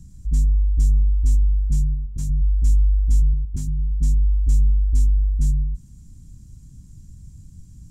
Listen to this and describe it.
Troy's 808 tape kick and hi hat
808 tape saturated kick and clean hi hat. 808 tape samples mixed by Troy on Virtual DJ 8.